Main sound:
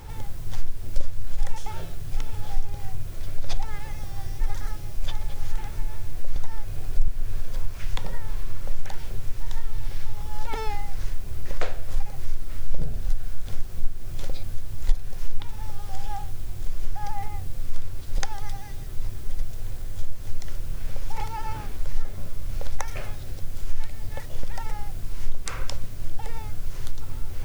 mosquito